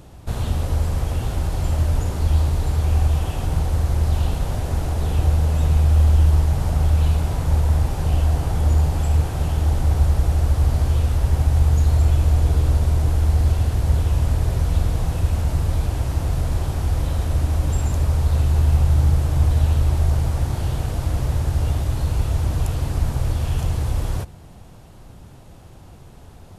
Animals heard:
Black-capped Chickadee